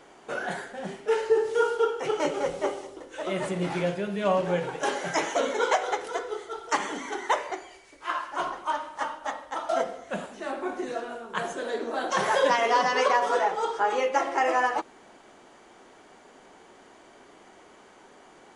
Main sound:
laughter